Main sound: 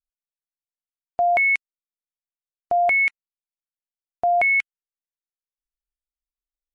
beep or bleep